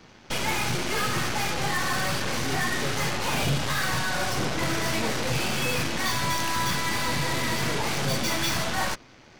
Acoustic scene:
crowded indoor